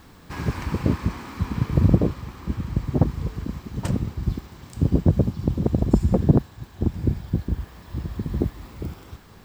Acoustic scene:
street